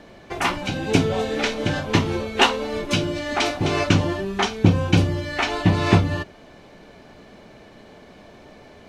BR 031 VN ethnic
North Vietnamese ethnic music.
Villagers perform north Vietnamese ethnic music, songs and dances.
Recorded in September 2008, with a Boss Micro BR.
ambience, music, people, dance, village, ethnic, Field-recording, North-Vietnam, instruments, drums, Vietnam